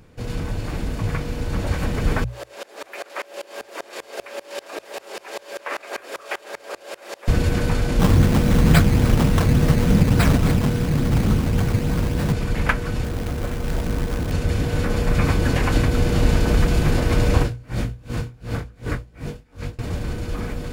A long recording of my dryer running with a few clothes on. I noticed there were a lot of dryer recordings, but none were very lengthy, so for those of you who need a larger file, here you go!
Recorded on a AT3525 mic
recording, noise, field-recording, clothes, ambiance, laundry, dryer, long, washer, washing-machine